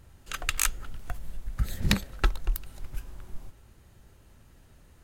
Camera Shutter Fire: 1960s family camera.
Me firing the shutter of a Olympus Trip 35.